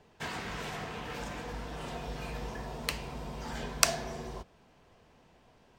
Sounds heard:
light switch